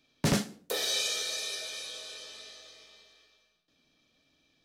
a home made rim shot for comedic effect.
comic, effect, rim-shot